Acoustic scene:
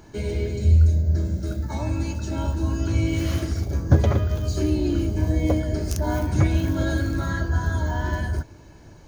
car